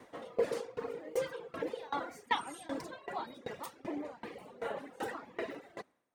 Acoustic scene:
subway station